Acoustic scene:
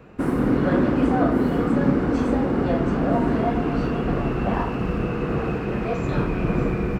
subway